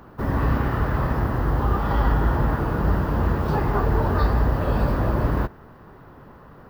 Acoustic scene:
residential area